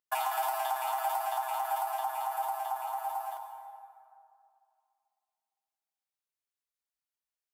chesse whirl
simple fx shot
fx, shot, sweep